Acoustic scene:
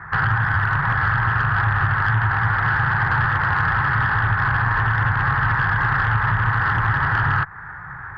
residential area